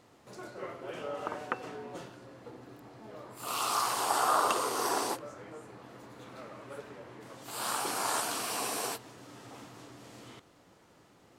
This is a recording of a barista shooting whipped cream onto the top of a drink at the Folsom St. Coffee Co. in Boulder, Colorado.
whipped-cream, coffee, shop